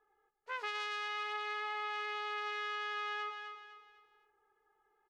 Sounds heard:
trumpet, brass instrument, musical instrument, music